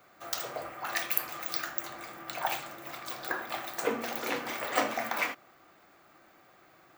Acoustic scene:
restroom